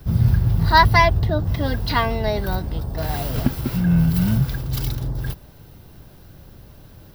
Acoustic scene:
car